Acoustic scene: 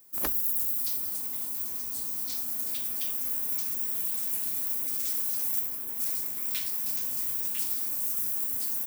restroom